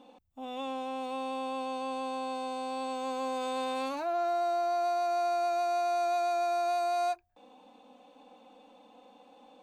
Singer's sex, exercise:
male, long tones